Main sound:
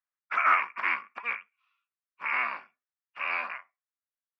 throat clearing